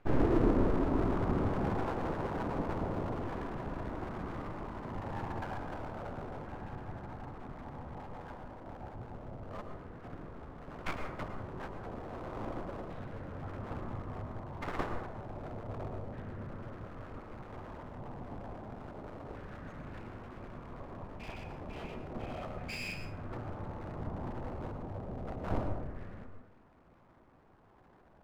The sound of doors opening and closing on subway.